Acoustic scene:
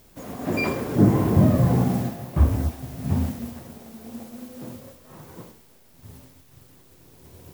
elevator